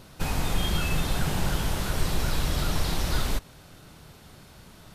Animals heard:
American Crow, Hermit Thrush, Ovenbird